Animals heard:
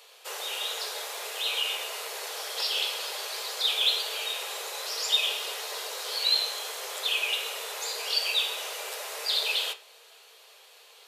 Red-eyed Vireo